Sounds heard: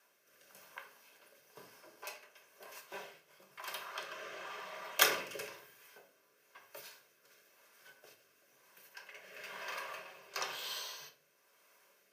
wardrobe drawer open close